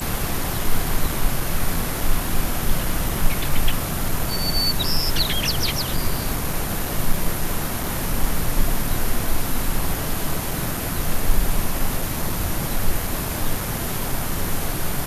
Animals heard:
Gray-crowned Rosy-Finch, White-crowned Sparrow